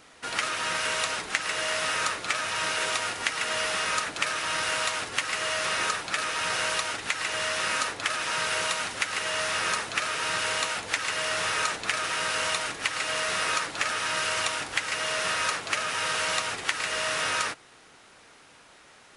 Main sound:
sewing machine